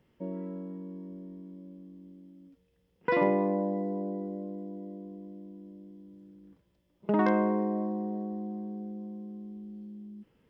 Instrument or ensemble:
electric guitar